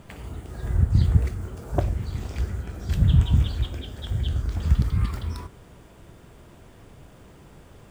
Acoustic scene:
park